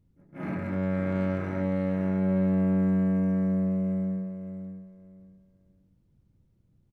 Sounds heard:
bowed string instrument, musical instrument, music